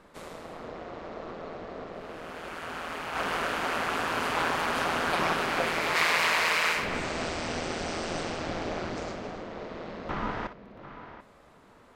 noisy drone sounds based on fieldrecordings, nice to layer with deep basses for dubstep sounds